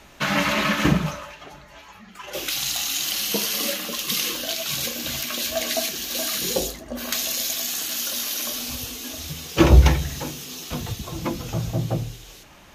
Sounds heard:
door open close, running water, toilet flushing